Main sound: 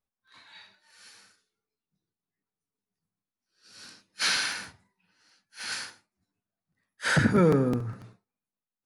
sigh